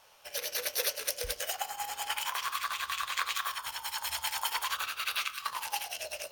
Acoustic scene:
restroom